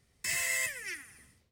Toys-Borken RC Helicopter-11
The sound of a broken toy helicopter trying its best.
broken, buzz, gear, helicopter, machine, motor, toy, whir